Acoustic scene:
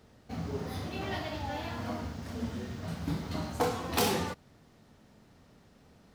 cafe